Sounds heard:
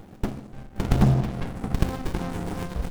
door open close, phone ringing